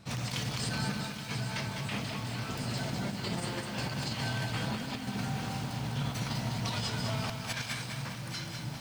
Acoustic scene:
restaurant